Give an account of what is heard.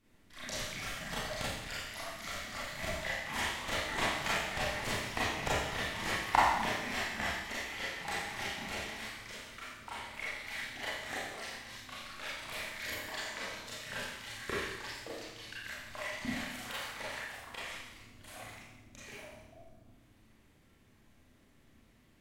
Recording of water movement through a water bottle being held over the recorder and shaken. Recored on Zoom H2.